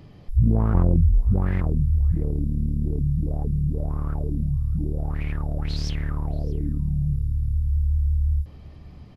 bassline1 langezogen
handplayed bass sounds on a korg polysix. last note on hold with modulised cutoff.
polysix, korg, bassline, synthe